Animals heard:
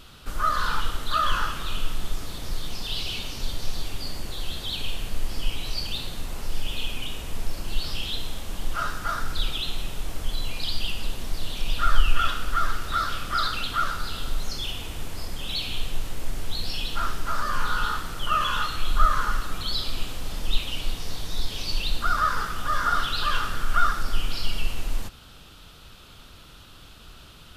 American Crow, Ovenbird, Red-eyed Vireo